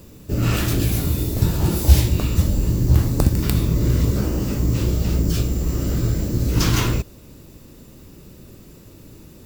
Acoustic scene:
elevator